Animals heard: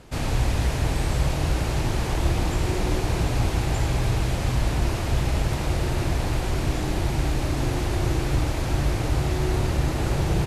Black-capped Chickadee